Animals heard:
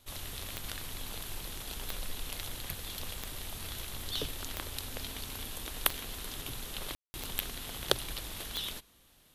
Hawaii Amakihi